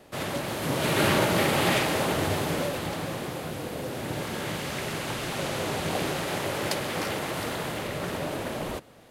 waves beach small-surf saranda
Field recording of a beach in Saranda 2010. Small to medium surf, waves lapping on beach, ambiance. Recorded with Zoom H4n.